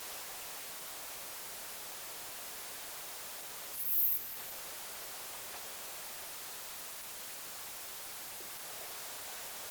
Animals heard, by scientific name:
Eupholidoptera forcipata